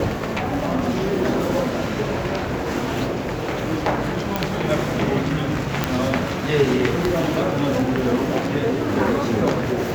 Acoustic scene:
crowded indoor